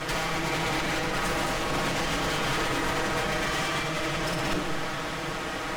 winkel centrum 1 AB
Shopping mall in recorded with DPA miniatures AB setting
amtosphere, atmo, mall, shopping